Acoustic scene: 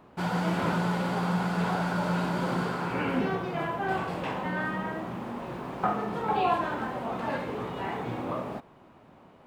cafe